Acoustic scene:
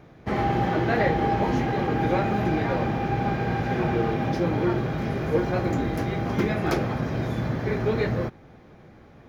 subway